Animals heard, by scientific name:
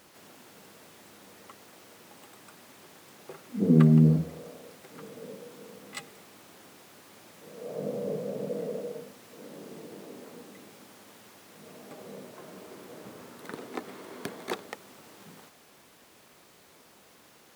Baetica ustulata